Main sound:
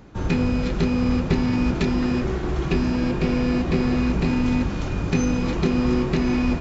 slide rail